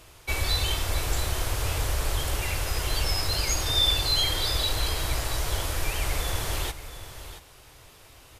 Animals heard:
Black-headed Grosbeak, Hermit Thrush